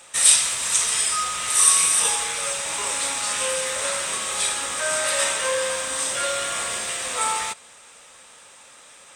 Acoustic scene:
cafe